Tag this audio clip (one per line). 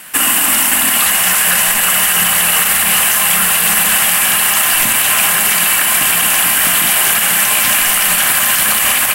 bath
bathroom
drain
faucet
sink
water